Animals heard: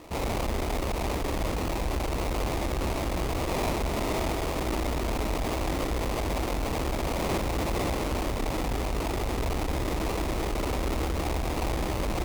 Black-capped Chickadee